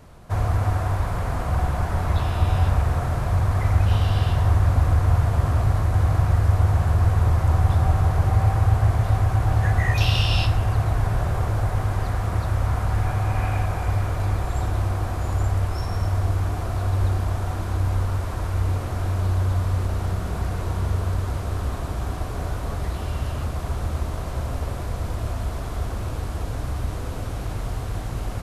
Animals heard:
Red-winged Blackbird